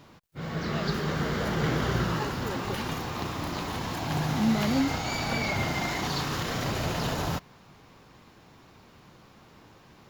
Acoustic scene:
residential area